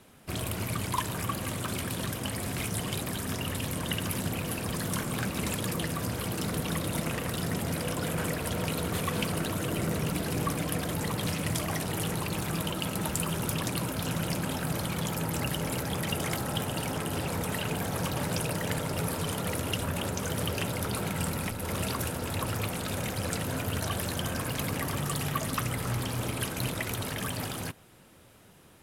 A small artificial lake at my uncle's backyard. Recorded with a Zoom H4n portable recorder.